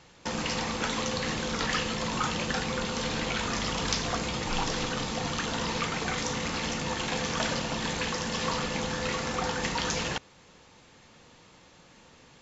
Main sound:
pump